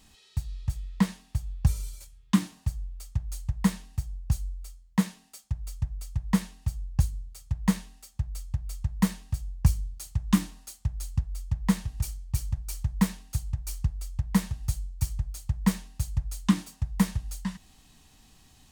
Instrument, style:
drum kit, rock